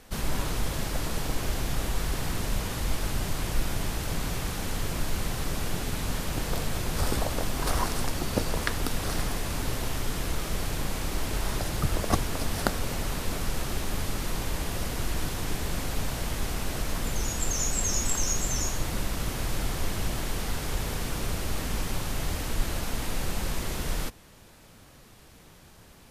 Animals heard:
Black-and-white Warbler, Black-throated Green Warbler